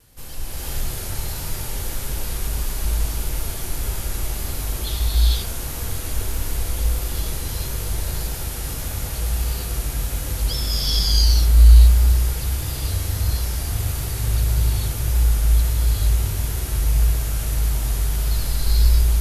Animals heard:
Hawaii Amakihi, Hawaiian Hawk, House Finch